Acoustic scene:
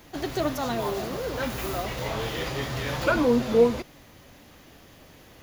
restaurant